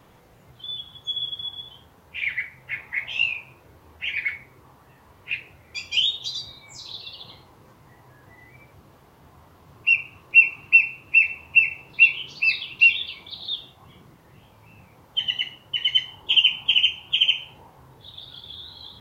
The loud and clear song of a Song Thrush.
bird, birds, bird-song, birdsong, field-recording, nature, song-thrush, spring, thrush